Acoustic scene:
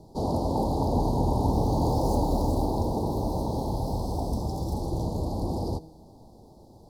street